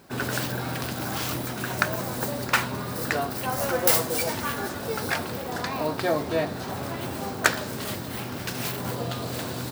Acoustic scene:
crowded indoor